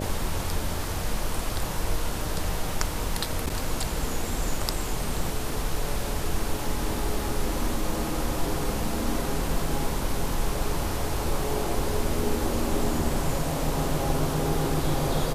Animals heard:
Bay-breasted Warbler, Ovenbird